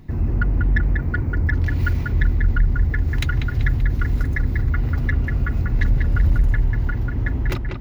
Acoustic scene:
car